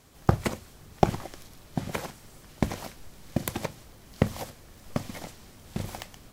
soil 12a squeakysportshoes walk
Walking on soil: squeaky sport shoes. Recorded with a ZOOM H2 in a basement of a house: a wooden container placed on a carpet filled with soil. Normalized with Audacity.